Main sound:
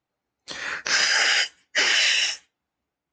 sneeze